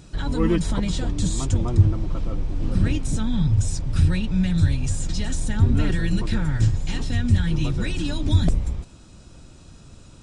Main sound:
speech